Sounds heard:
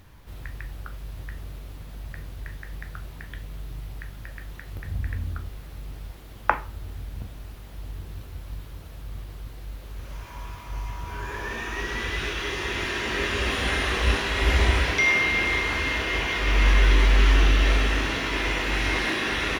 phone ringing, vacuum cleaner